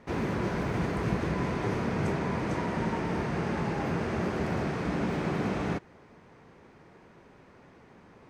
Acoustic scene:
subway station